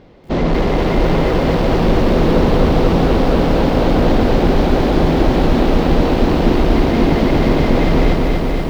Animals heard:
White-breasted Nuthatch